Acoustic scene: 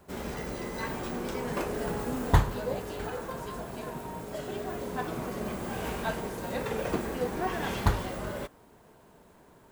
cafe